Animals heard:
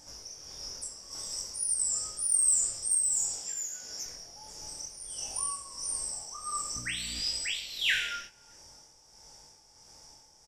Screaming Piha